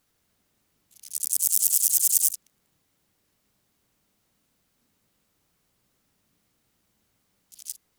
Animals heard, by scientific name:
Pseudochorthippus parallelus